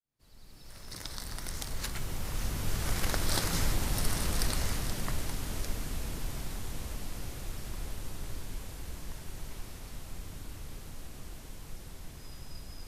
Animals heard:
Black-throated Blue Warbler, Black-throated Green Warbler